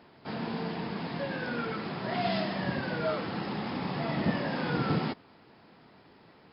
Sounds on a NYC street. Recorded with iPhone 4S internal mic.